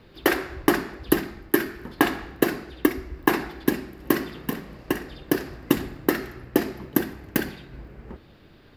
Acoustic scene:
residential area